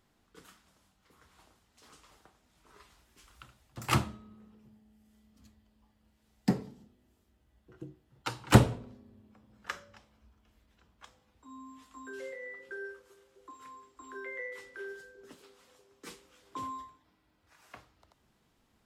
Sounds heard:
footsteps, microwave, phone ringing